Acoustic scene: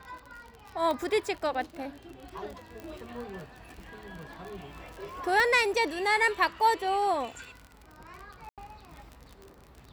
park